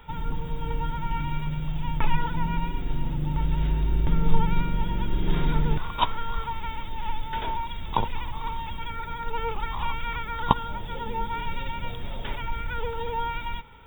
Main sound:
mosquito